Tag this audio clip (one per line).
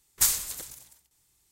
Rattle
Arbusto
Hit
Moita
Bush
Shrub